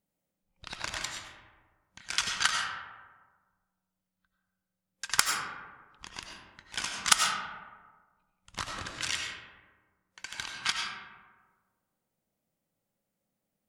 Gun Reloads
Sound of a firearm reloading and being cocked back, made with an adjustable metal pliers.
Equipment used: Audio-Technica ATR2100-USB
Software used: Audacity 2.0.5
Cocking, Firearm, Gun, Loading, Reload, Rifle, Shells, Shotgun, Weapon